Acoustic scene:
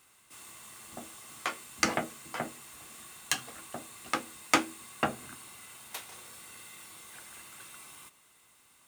kitchen